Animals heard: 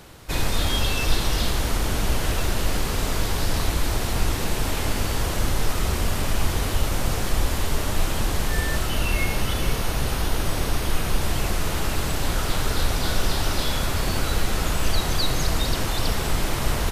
American Crow, Hermit Thrush, Indigo Bunting, Ovenbird, Red-eyed Vireo